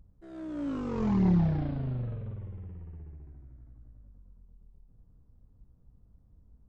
space race car pit stop
Aliens version of a NASCAR race car making a pit stop.